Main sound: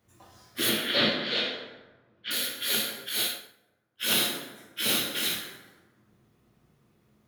sniff